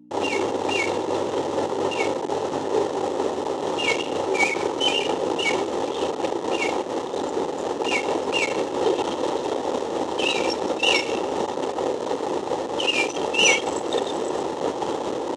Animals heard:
American Robin, Song Sparrow